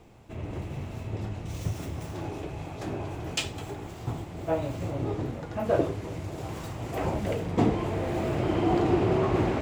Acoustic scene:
subway station